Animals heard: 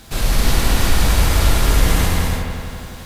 Ovenbird